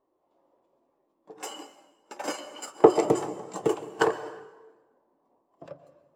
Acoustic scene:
kitchen